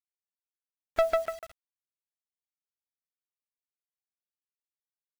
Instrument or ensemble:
electric guitar